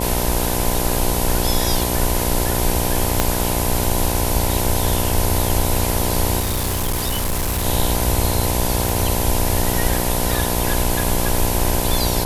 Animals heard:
Erckel's Francolin, Hawaii Amakihi